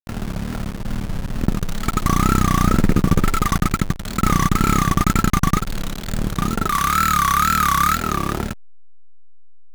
MILK FROTHER ON MIC CABLE 1
Took hand held electric milk frother and played the mic cable with it. Sounds like a construction site.
drill, noise